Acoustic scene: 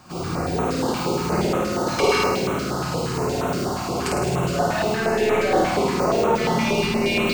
cafe